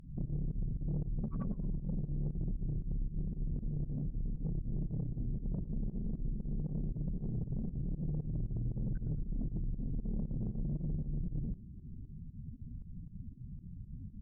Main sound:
mosquito